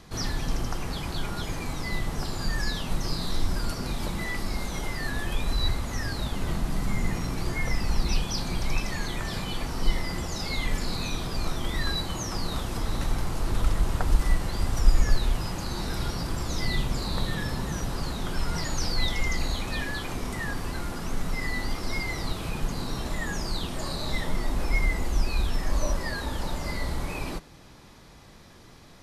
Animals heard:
Yellow-backed Oriole